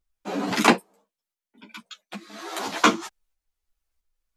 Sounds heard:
wardrobe drawer open close